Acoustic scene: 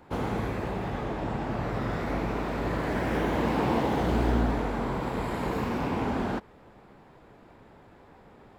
street